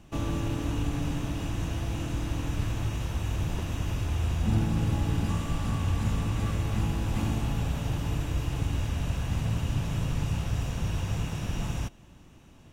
A soundscape from my debut album, "Summer Crickets..." takes several field recordings of rural summer ambiance and mixes them with my own acoustic guitar strumming. I also mixed in some AM radio vocal snippets, resulting in a unique ambient piece that relaxes and unsettles simultaneously.